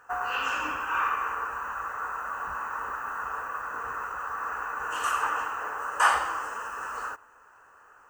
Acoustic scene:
elevator